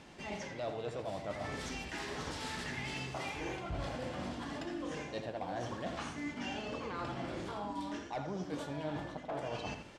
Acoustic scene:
restaurant